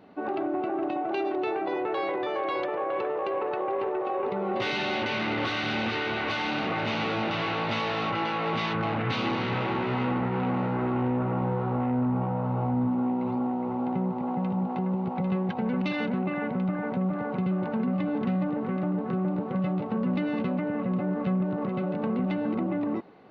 Ділея багато не буває мp3
This is experimental electric-guitar song, with using guitar pedals: delay (to much delay)and overdrive. Made record through guitar rig plugin in Cubase
Echo, Electric, Reverb, atmospheric, chords, cinematic, delay, distorted, distortion, experimental, fuzz, gloomy, guitar, melodic, noise, open-chords, overdrive, power-chord, psychedelic, rock, solo